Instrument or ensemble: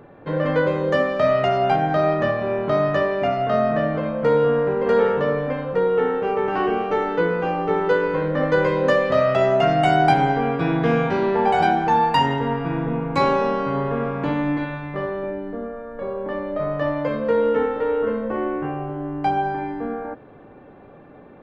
solo piano